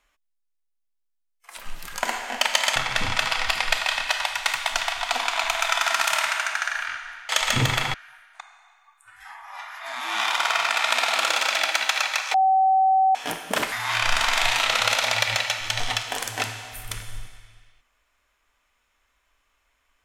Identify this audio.
Creaky Door - Processed
The sound of a creaky door, recorded with my Zoom H5.
Processing: noise-removal (ReaFir), mild compression/coloration (Molot VST), and convolution reverb (Reverberate Core; factory preset: Medium Plate TS).